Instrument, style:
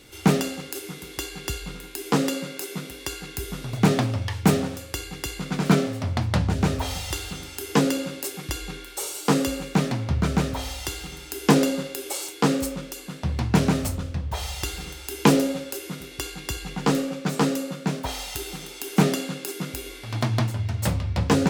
drum kit, afrocuban